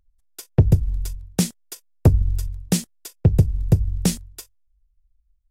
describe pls
fairly deep and dry downtempo or hip-hop Drum loop created by me, Number at end indicates tempo
beat, downtempo, drum, drumloop, hip-hop, loop